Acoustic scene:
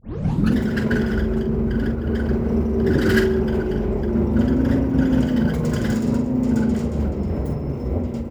bus